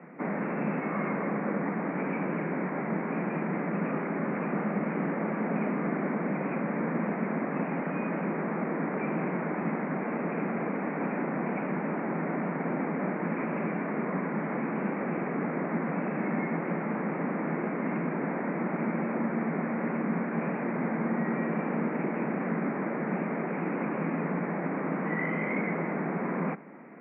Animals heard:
Black-and-white Warbler, Blue Jay, Chestnut-sided Warbler, Eastern Wood pewee, Ovenbird, Red-eyed Vireo, Wood Thrush